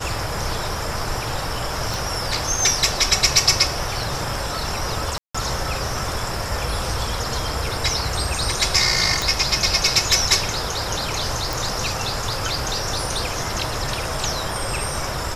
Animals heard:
Helmeted Guineafowl